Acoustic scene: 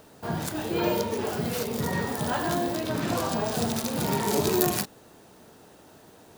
crowded indoor